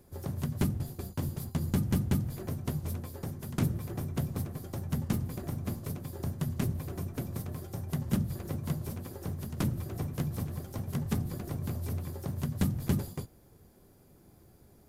16 different drum sounds together as one. Recorded in FL Studio 9 with SampleTank XL and the World Groove's expansion. Each sound consists of sliced sounds, and a MIDI file to play the slices. You can also play the entire MIDI file to trigger the slices. The sound can then be synced to the host tempo. Sounds complex, but it works.